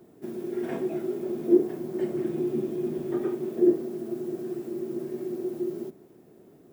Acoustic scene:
subway